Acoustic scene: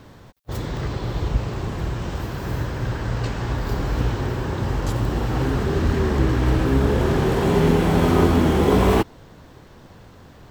street